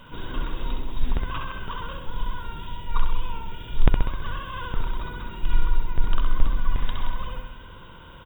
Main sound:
mosquito